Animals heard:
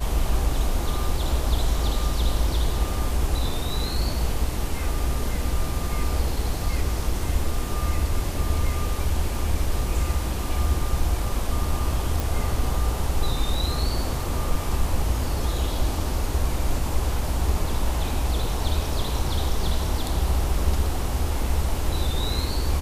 Eastern Wood pewee, Ovenbird, Red-breasted Nuthatch